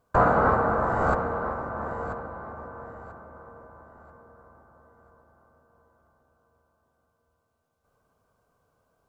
Rise effect
Este sonido se logró bajandole el pitch cierto porcentaje, ademas de agragarle una reverberación que simulara a que el sonido fue grabado en un espacio amplio, posteriormente, se invirtió completamente el sonido y se hizo un recorte al final ya que la ultima parte del sample no gustaba, y para que no hubiera picos, se le hizo un fade out.